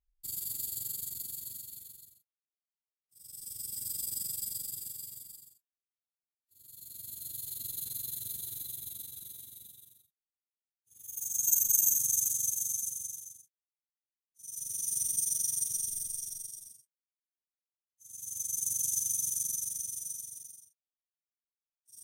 Rattle snake hissing or shaking its tail at variable pitches.